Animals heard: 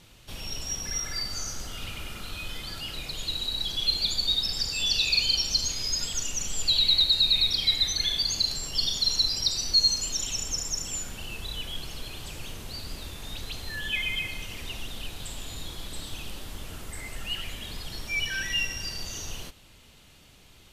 Black-throated Green Warbler, Eastern Wood pewee, Red-eyed Vireo, Swainson's Thrush, Veery, Winter Wren, Wood Thrush